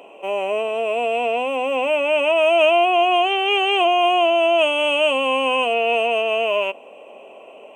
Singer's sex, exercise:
male, scales